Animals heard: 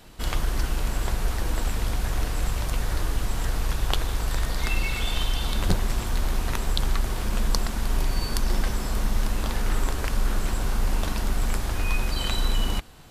Hermit Thrush, Ovenbird